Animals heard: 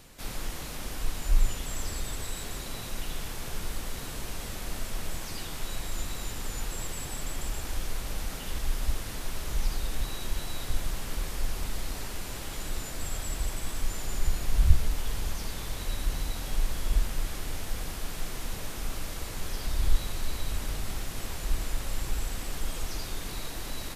Golden-crowned Kinglet, Mountain Chickadee, Western Tanager, Yellow-rumped Warbler